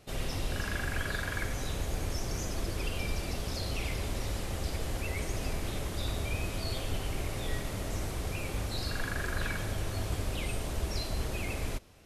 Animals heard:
Eastern Kingbird, Gray Catbird, unidentified bird